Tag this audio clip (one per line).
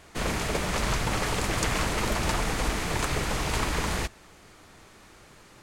inside
rain
storm